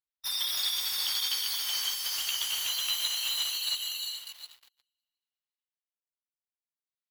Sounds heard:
chime, bell